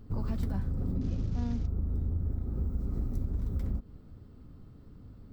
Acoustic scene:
car